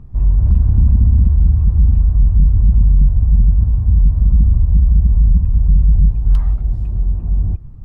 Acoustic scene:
car